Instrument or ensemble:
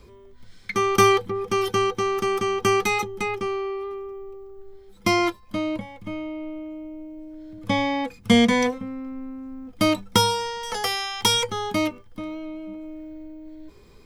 acoustic guitar